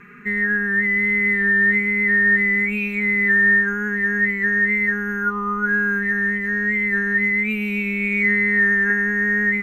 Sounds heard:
singing, human voice